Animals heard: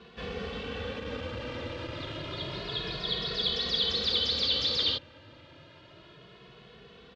Blue Jay, Ovenbird, Red-eyed Vireo